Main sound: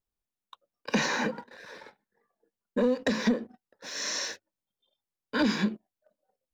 sneeze